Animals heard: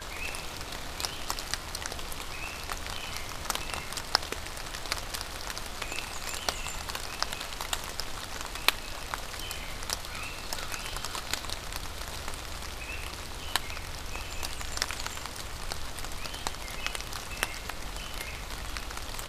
American Crow, American Robin, Blackburnian Warbler, Great Crested Flycatcher